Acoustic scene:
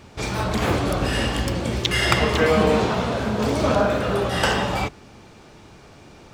restaurant